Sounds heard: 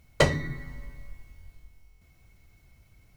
piano, keyboard (musical), musical instrument, music